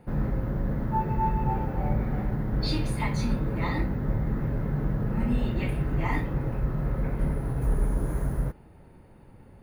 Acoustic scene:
elevator